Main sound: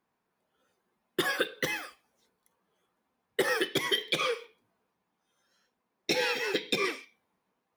cough